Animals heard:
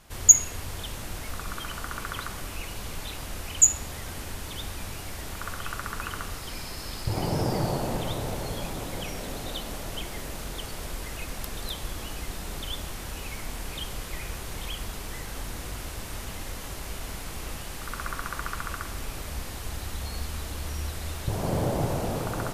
Black-headed Grosbeak, Northern Flicker, Orange-crowned Warbler, Pacific-slope Flycatcher